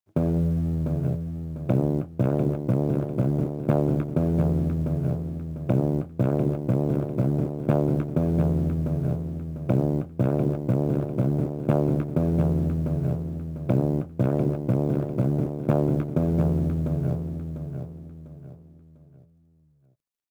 Bass loops 079 long loop 120 bpm
onlybass, bass, hop, percs, 120bpm, dance, 120, drums, rhythm, groove, loops, bpm, drum, hip, drum-loop, loop, beat, funky, groovy